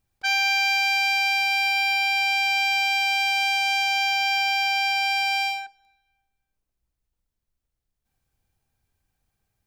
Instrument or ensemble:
accordion